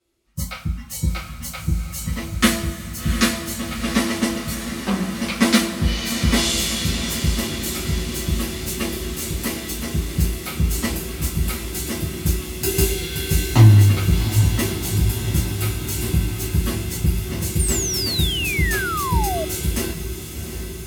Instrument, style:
drum kit, jazz